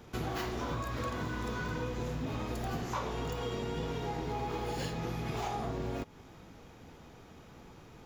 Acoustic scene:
cafe